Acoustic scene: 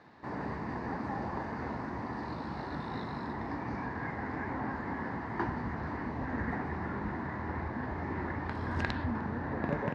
park